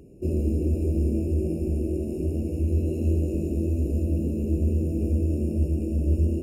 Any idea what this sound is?
Chorus Low Note
This is a few takes of myself layered and pitched down with some reverb added, be sure to give a link if you make anything, I'd love to hear it!
Have fun :)
low, old, hum, church, song, deep, Chorus, people, reverb